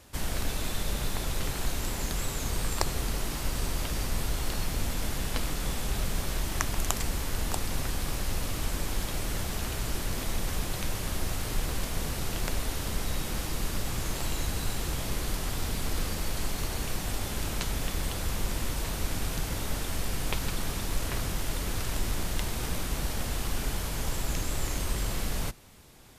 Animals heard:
Black-and-white Warbler, White-throated Sparrow, Winter Wren